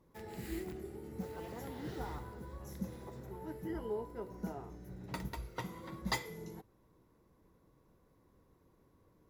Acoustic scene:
crowded indoor